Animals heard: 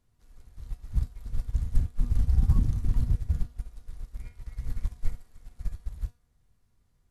Canada Goose, Mallard